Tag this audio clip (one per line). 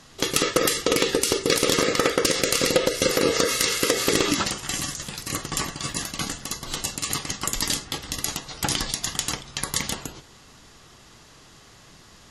corn
pop
pop-corn
popcorn
popping